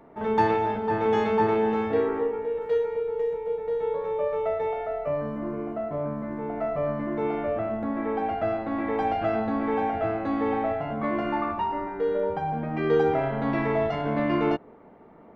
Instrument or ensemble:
solo piano